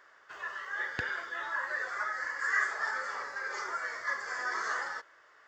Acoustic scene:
crowded indoor